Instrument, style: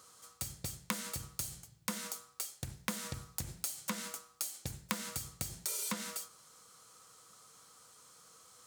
drum kit, rock